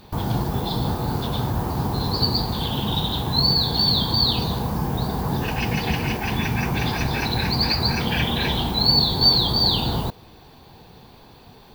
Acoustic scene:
park